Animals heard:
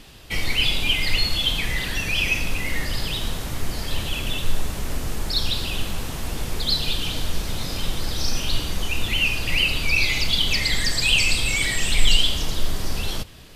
Black-and-white Warbler, Ovenbird, Red-eyed Vireo, Rose-breasted Grosbeak